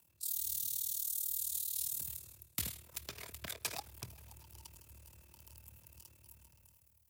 Coke bottle open
opening a plastic bottle of coca-cola (125 ml)
coke, kitchen, coca-cola, bottle, open